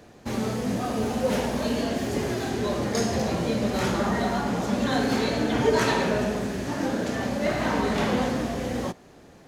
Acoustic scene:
crowded indoor